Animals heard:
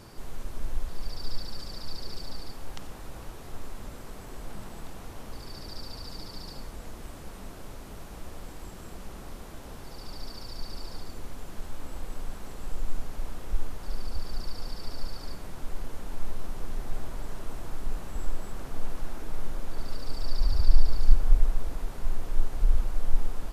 Dark-eyed Junco, Golden-crowned Kinglet